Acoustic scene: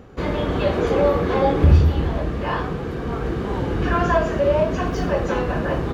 subway